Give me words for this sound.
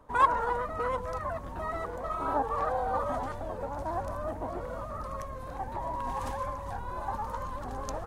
chicken on farm
field, chicken